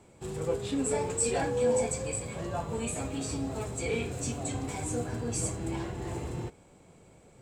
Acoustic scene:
subway